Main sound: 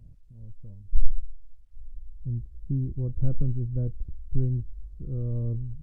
speech